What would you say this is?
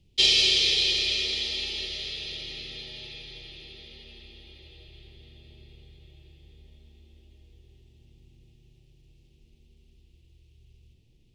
Paiste 2002 19" Crash Softer Hit - 2009 Year Cymbal
Paiste 2002 19" Crash Softer Hit